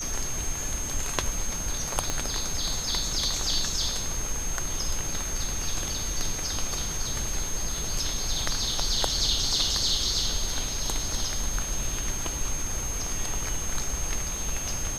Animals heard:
Blackburnian Warbler, Eastern Chipmunk, Ovenbird, Red-eyed Vireo, Wood Thrush